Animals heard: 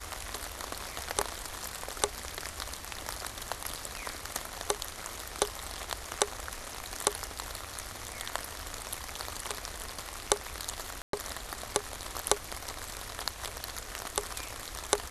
Veery